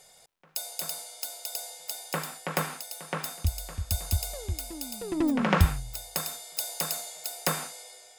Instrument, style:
drum kit, jazz